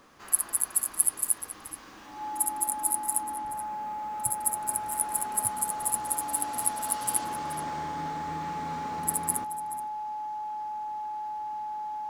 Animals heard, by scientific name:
Tettigonia viridissima